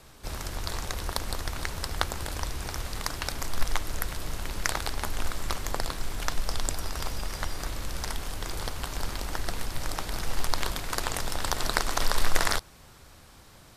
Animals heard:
Golden-crowned Kinglet, Yellow-rumped Warbler